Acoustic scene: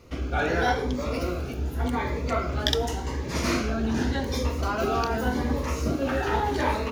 restaurant